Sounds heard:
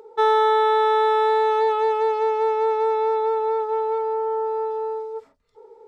wind instrument and woodwind instrument, musical instrument, music